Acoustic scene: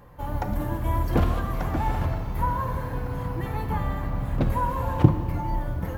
car